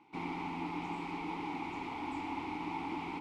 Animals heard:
Rufous-capped Warbler